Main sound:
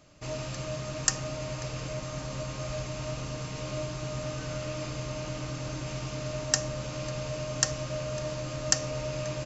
valve